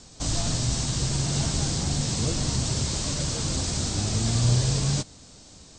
130926-001 Trafalgar Square Central near Fountains
Sept 2013 recording of traffic at Trafalgar Square Central, London.
Part of an architectural student project investigating the city.